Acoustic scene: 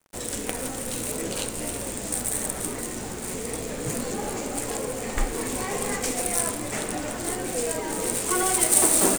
crowded indoor